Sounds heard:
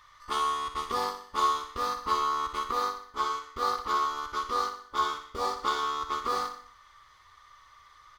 harmonica, musical instrument, music